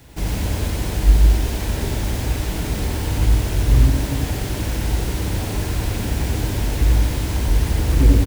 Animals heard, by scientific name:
Chorthippus corsicus